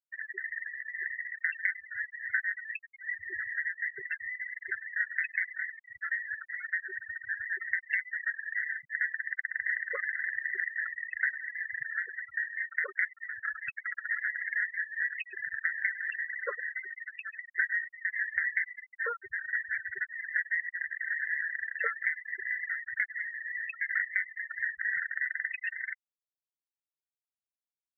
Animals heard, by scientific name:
Boana leptolineata, Elachistocleis bicolor, Sphaenorhynchus surdus